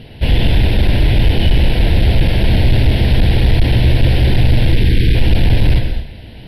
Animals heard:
Red-eyed Vireo